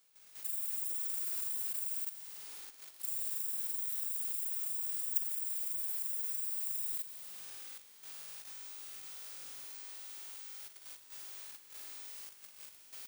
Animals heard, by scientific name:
Broughtonia domogledi